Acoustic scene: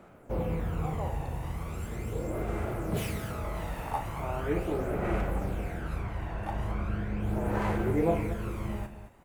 bus